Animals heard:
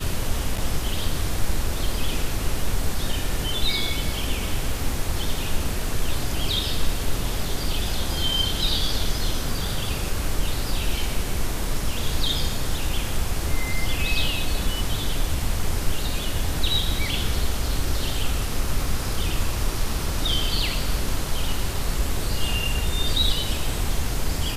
Hermit Thrush, Ovenbird, Red-eyed Vireo